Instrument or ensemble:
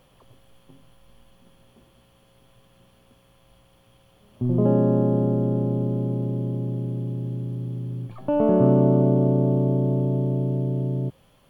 electric guitar